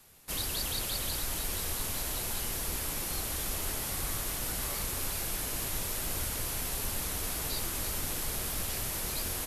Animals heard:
Hawaii Amakihi